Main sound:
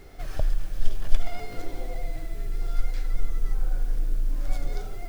mosquito